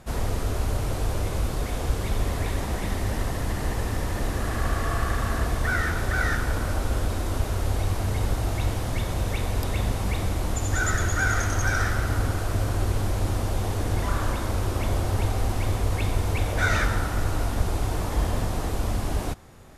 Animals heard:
American Crow, Downy Woodpecker, Northern Cardinal, Red-bellied Woodpecker, unidentified bird